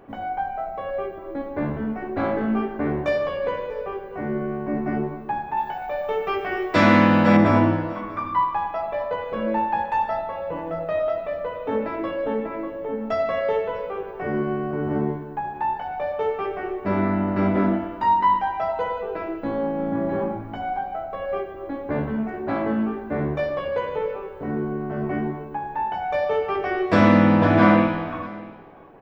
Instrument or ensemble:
solo piano